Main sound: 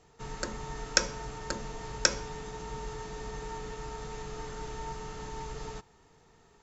valve